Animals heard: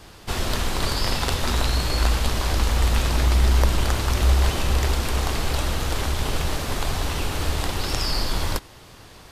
Eastern Wood pewee